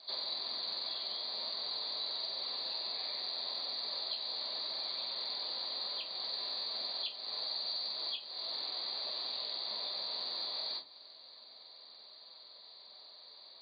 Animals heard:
Scarlet-chested Sunbird